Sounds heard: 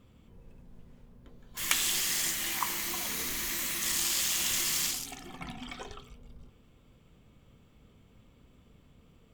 water